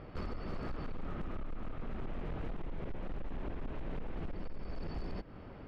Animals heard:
American Crow, Dark-eyed Junco